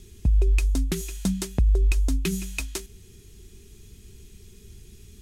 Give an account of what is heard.
tribal 90bpm
Another of my beats. Made in FL studio, using mostly Breakbeat Paradise.